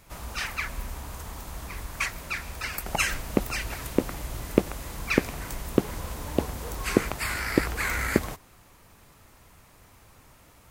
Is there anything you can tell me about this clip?
SonicPostcard WB Emma
Here's the SonicPostcard from Emma, all sounds recorded and composition made by Emma from Wispelbergschool Ghent Belgium